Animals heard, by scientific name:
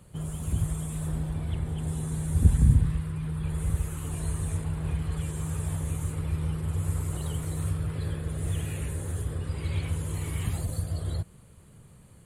Atrapsalta corticina